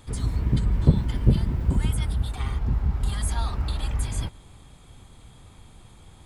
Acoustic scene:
car